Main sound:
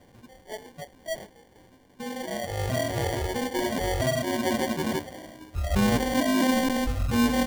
laughter